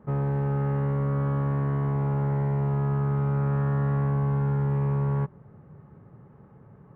French Linear Brass Waveform Stereo C#2
Stereo brass waveform recorded with analog synthesizer. It sounds like linear synthesis in style of French pop.